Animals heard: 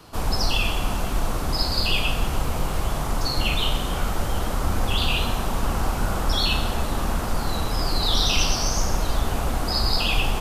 Black-throated Blue Warbler, Red-eyed Vireo